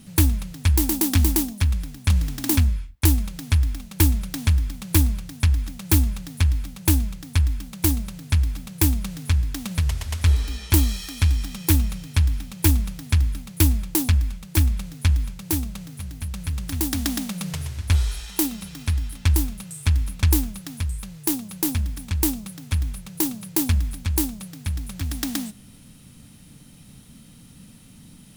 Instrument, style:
drum kit, rock